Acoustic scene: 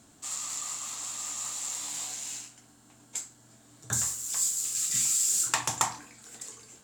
restroom